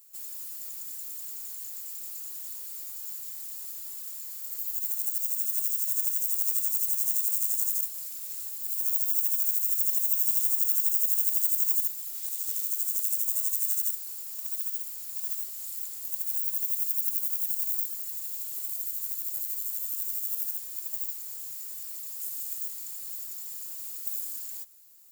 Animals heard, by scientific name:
Stenobothrus fischeri